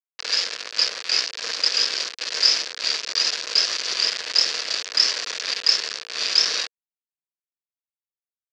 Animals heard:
Black-faced Antthrush, Buff-breasted Wren, Forest Elaenia